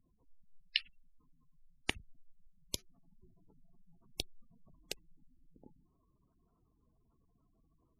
Foley used as sound effects for my audio drama, The Saga of the European King. Enjoy and credit to Tom McNally.
This is a succession of sounds of me snapping raw carrots by hand. They make a sickening crunching sound that can be useful for SFX of breakages and gore. The track needs some cleaning up as some traffic sounds are audible in the background.